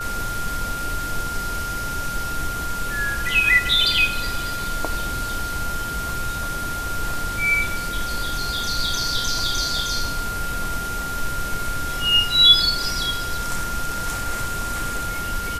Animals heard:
Hermit Thrush, Ovenbird